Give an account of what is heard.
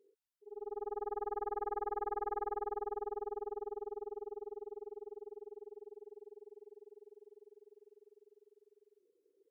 wine glass vibrato creepy